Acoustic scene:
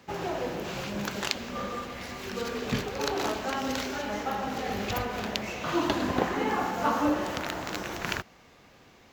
crowded indoor